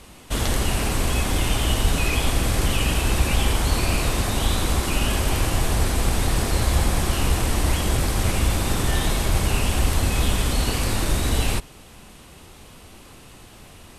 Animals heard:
Eastern Wood-Pewee, Scarlet Tanager, Wood Thrush